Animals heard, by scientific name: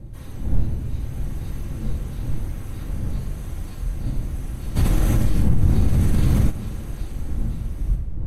Pterophylla camellifolia